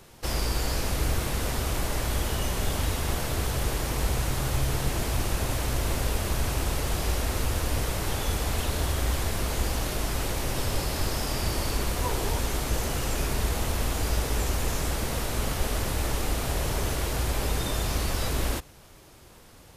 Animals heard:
Hermit Thrush